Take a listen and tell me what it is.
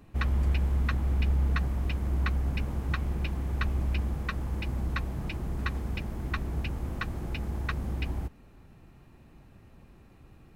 110819-industrial ambience in the center of hamburg
19.08.2011: twentieth day of ethnographic research about truck drivers culture. Hamburg in Germany. the industrial zone in the center of Hamburg. Waiting for unload. Recording made inside the truck cab. Sound of the blinker and passing by cars and trucks.